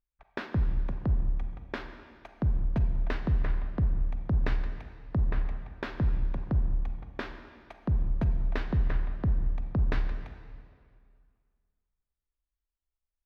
88bpm fx A+B pattern (Maneki Neko)
engineering, beat, PO-12, drums, teenage, operator, drum-loop, pocket, machine, neko, maneki, mxr, cheap, 88bpm, Monday, distortion, loop, percussion-loop, rhythm, drum